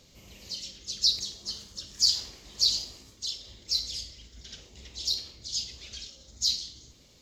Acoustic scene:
park